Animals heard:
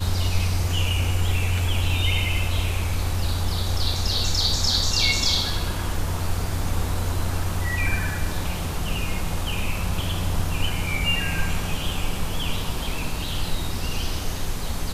American Robin, Black-throated Blue Warbler, Blackburnian Warbler, Eastern Wood pewee, Ovenbird, Scarlet Tanager, Wood Thrush